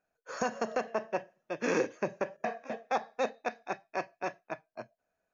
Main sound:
laughter